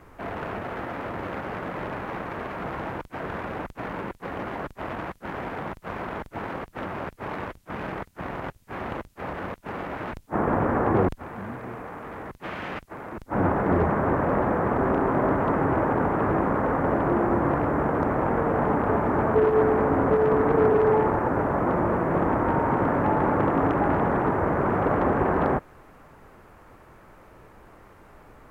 This is me searching radio stations from medium and shortwaves. Recorded straight from my radio headphone output to Zoom h1n. No editing.